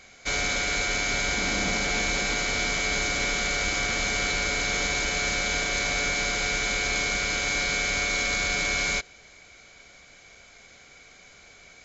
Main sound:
pump